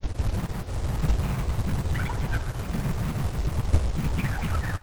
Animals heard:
American Crow